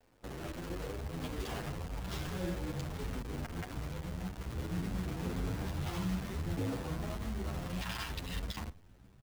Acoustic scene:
restaurant